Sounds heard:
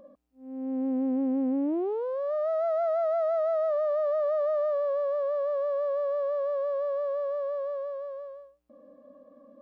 musical instrument, music